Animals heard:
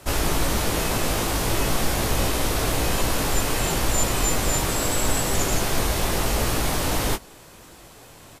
Golden-crowned Kinglet, Red-breasted Nuthatch